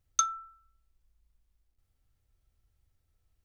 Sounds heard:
marimba and xylophone, mallet percussion, percussion, musical instrument, music